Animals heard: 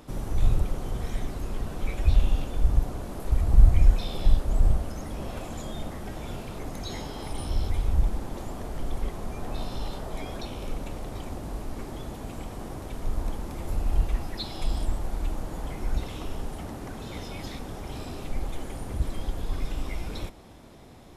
Brown-headed Cowbird, Common Grackle, Red-winged Blackbird